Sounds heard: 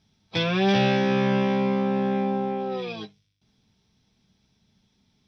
guitar, plucked string instrument, musical instrument, music